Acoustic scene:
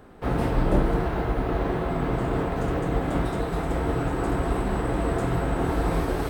elevator